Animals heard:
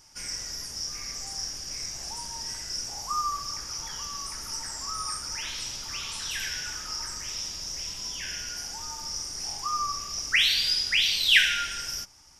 Gray Antbird, Screaming Piha, Thrush-like Wren, unidentified bird